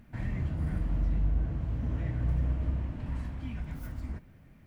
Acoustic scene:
bus